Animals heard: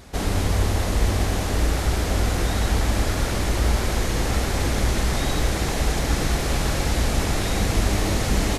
Eastern Wood-Pewee